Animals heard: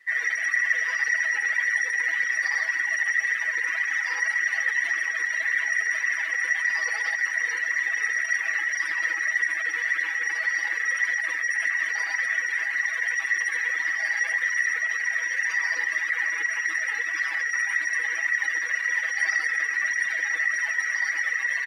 Red-eyed Vireo